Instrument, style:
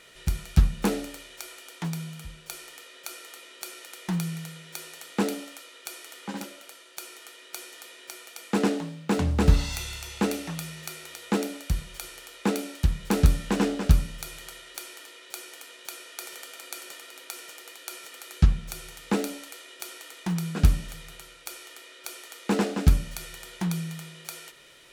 drum kit, jazz